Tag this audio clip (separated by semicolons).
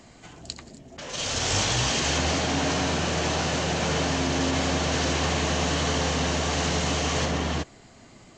ball; demolition; excavator; wrecking